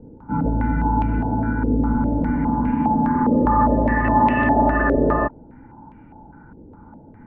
industrial sky
Grey smoke coming from the factory complex is turning into the clouds covering the sky... Where are all the colors?
grey, cinematic, film, sky, scary, long, sci-fi, soundscape, walk, factory, soundtrack, music, free, slow, game, dark, ambient, journey, atmospheric, industrial, creepy, movie, dynamic, rhytmic, ecology